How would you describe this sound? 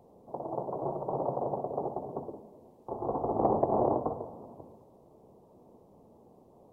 Distant Fireworks
Created a fireworks-like sound with my sampler (out of Guiro sample).
Enjoy
firecrackers, fire-works, fireworks, rockets